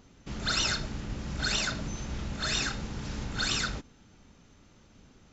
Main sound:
slide rail